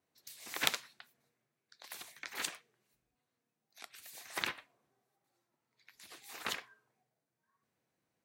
To read, passing pages.